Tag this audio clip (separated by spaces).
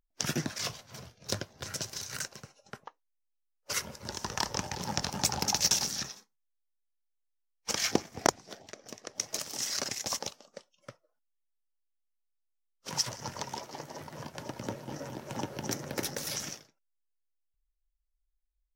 item plastic rolling